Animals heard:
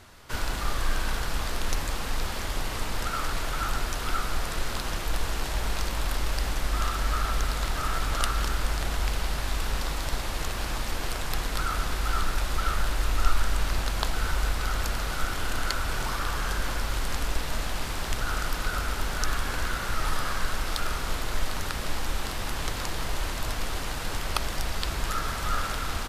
American Crow